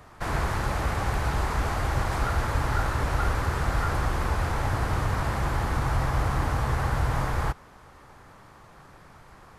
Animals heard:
American Crow